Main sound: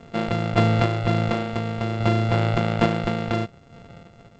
guitar